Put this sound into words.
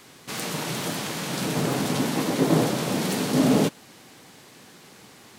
thunder storm mild raining
Thunderstorm with rain in the Netherlands
storm, raining, mild, thunder